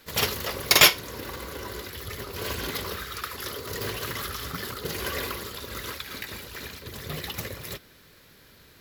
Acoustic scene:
kitchen